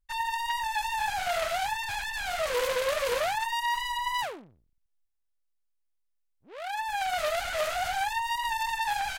Just the output from an analog box circuit I played with for only half an hour or so to try to get the overall feeling of how it sounds when the dentist is drilling into your head. This one had a few more minutes of tweaking to the circuit, versus DentalDrill (the first uploaded variant). The grinding component is modulated by the depth of the tone dips, making it sound just a wee bit more like the real thing. NOT A REAL RECORDING. Why? Well, it was based on a discussion on the forum where no one seemed to be suggesting anything that filled the void.